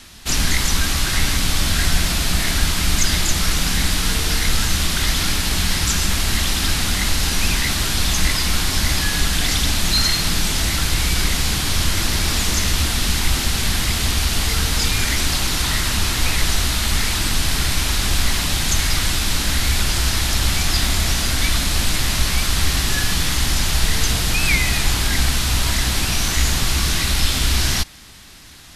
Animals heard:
Keel-billed Toucan, Long-tailed Manakin, Yellow-crowned Euphonia